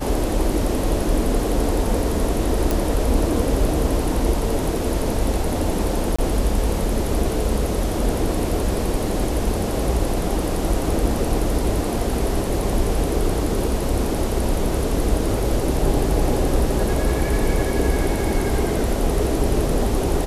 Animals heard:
White-breasted Nuthatch